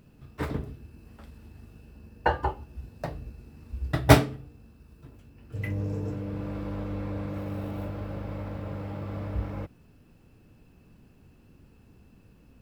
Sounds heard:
cutlery dishes, microwave